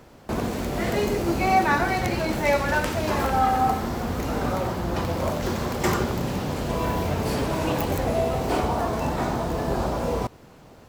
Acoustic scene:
restaurant